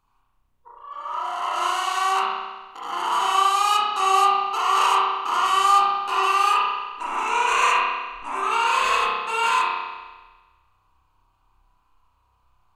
Chicken Wanting 2
A hen demands something
chicken, egg, farm, hen, nest, want